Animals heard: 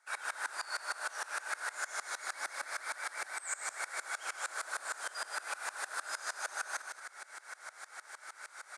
Northern Cardinal, unidentified bird